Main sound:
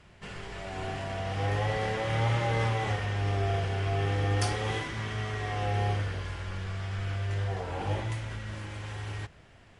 lawn mower